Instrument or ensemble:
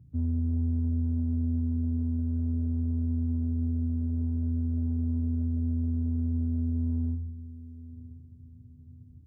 renaissance organ